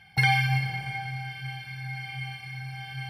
Made up by layering 3 additive synthesized spectrum sounds ran them through several stages of different audio DSP configurations. FL Studio 20.8 used in the process.
bell, bells, chime, church-bell, clang, clanging, dong, gong, metal, metallic, natural, organic, ring, ringing, synth, synthesis